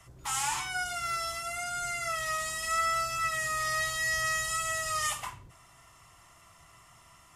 Horribly offensive sound of the plastic sprayer on our hose.